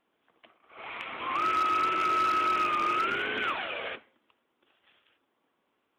Akkuschrauber Screwdriver at work